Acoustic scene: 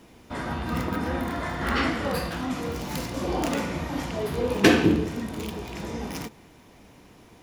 cafe